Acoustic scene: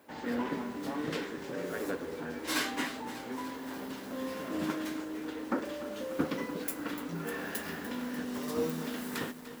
restaurant